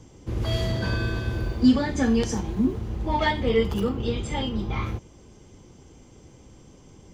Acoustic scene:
bus